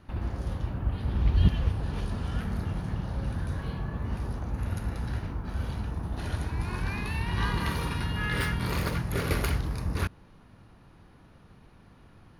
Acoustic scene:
park